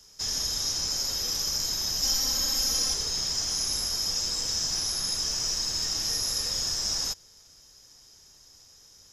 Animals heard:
Buff-throated Woodcreeper